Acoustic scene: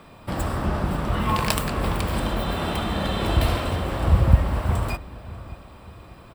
elevator